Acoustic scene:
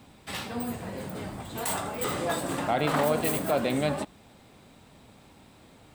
restaurant